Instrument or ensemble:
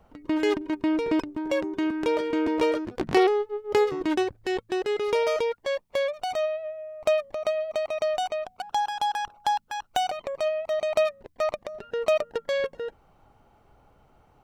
acoustic guitar